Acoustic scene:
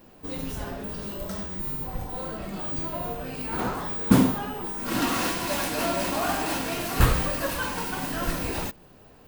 cafe